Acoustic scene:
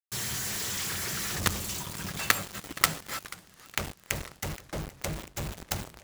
kitchen